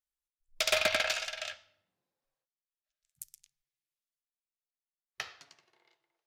Various sounds of screws.
Recorded with Oktava-102 microphone and Behringer UB1202 mixer.
screw, metal